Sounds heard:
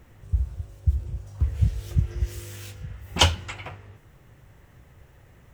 coffee machine, door open close, footsteps